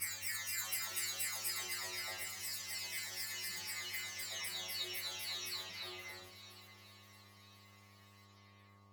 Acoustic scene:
restroom